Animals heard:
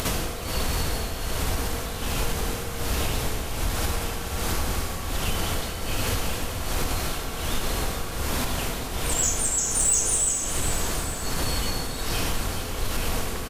Black-throated Green Warbler, Blackburnian Warbler, Broad-winged Hawk, Red-eyed Vireo